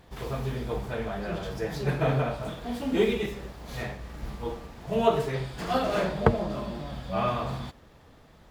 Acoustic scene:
restaurant